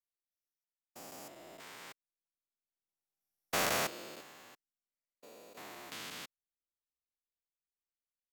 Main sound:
cough